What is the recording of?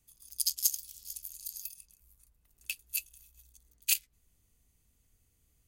Various sounds from manipulating a stopwatch.